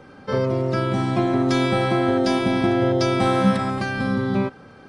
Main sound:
guitar